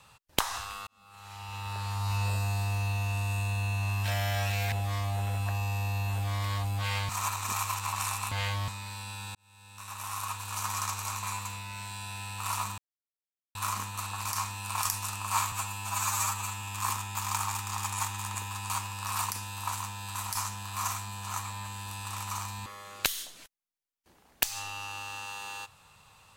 Hair Clippers / Hair-cut with Clippers. In hand and in use.